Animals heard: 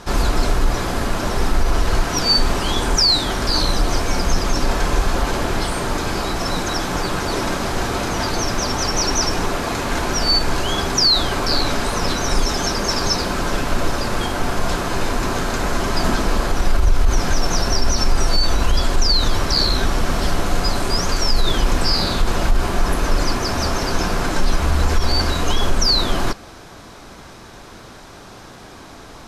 Rufous-collared Sparrow, Slate-throated Redstart